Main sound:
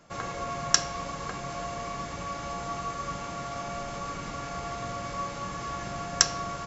valve